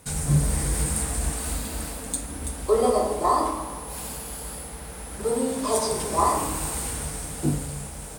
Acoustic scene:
elevator